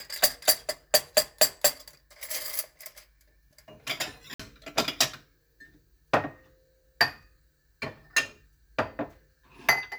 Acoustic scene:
kitchen